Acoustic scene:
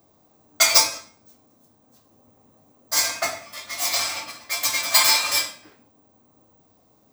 kitchen